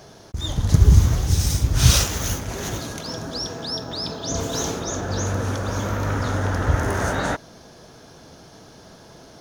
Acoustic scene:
residential area